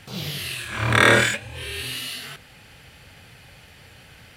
Grained Pans 001B
You can rarely go wrong with granular processing.I have taken some percussion sounds from hitting pots and pans and put them through a granulator VST plug in (KTG Granulator).This sound was a cut from a larger file. The sound build up from a harmless drone to the point of clipping, just before I tweaked the controls on the plugin to tame it again to a low volume drone.
pan, pans, granulated, pots, kitchen, granular, processed, metal, clank, clipping, percussion, pot, metallic